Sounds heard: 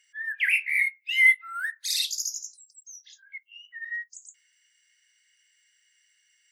bird, wild animals, animal